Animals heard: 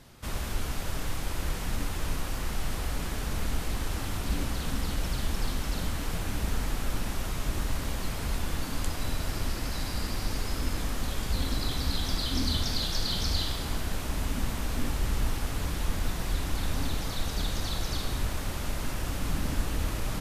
Ovenbird, Winter Wren